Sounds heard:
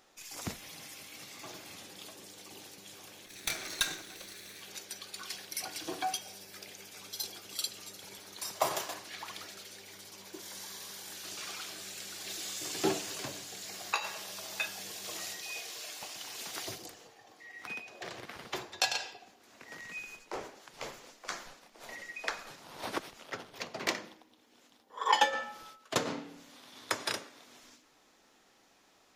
cutlery dishes, footsteps, microwave, running water